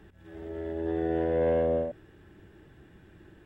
Recorded on a Peavy practice amp plugged into my PC. Used a violin bow across the strings on my Squire Strat. This is the lower (open) E note.
real, experimental, note, bowed, guitar, electric, string